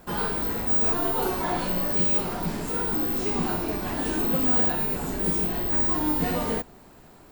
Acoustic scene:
cafe